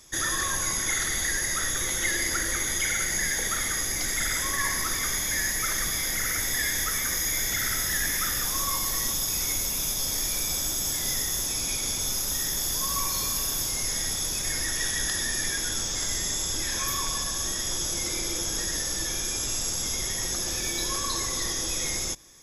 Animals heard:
Amazonian Motmot, Black-fronted Nunbird, Buff-throated Woodcreeper, Collared Forest-Falcon, Hauxwell's Thrush, Long-billed Woodcreeper